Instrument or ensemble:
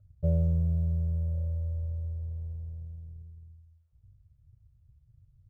harpsichord